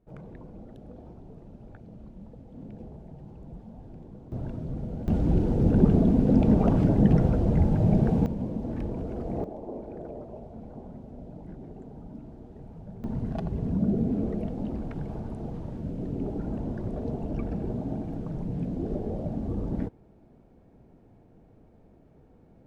Under the waterfall
Underwater stream sound near to a noisy waterfall in a small river.
Recorded with GoPro Hero3+ Silver Edition.
river, underwater, stream, waterfall